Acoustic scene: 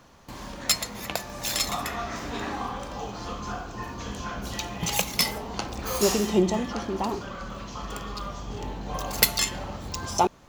restaurant